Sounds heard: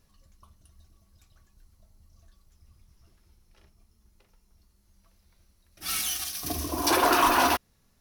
toilet flush, domestic sounds and home sounds